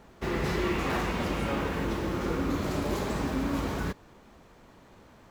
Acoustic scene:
crowded indoor